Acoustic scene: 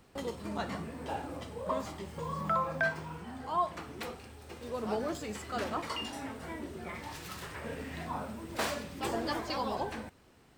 restaurant